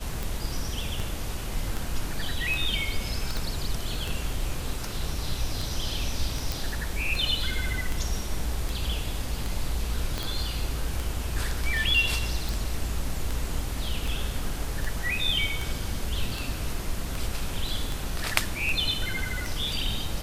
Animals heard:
Black-and-white Warbler, Chestnut-sided Warbler, Ovenbird, Red-eyed Vireo, Wood Thrush